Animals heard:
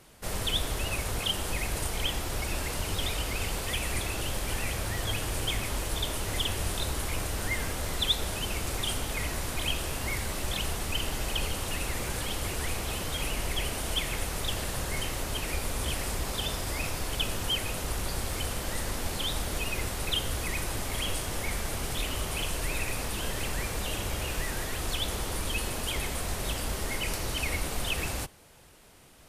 Black-headed Grosbeak